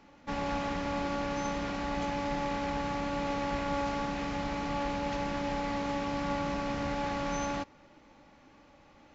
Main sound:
fan